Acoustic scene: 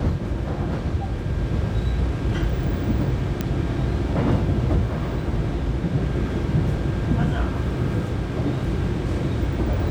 subway